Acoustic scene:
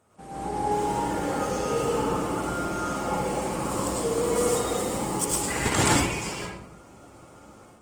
subway station